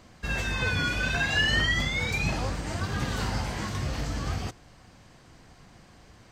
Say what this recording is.
carrousel atraccio carrer sant adria ,sant andreu
carrousel a la festa major de sant andreu del palomar